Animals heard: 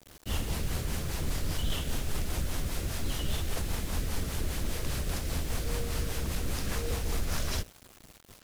Mourning Dove, Red-eyed Vireo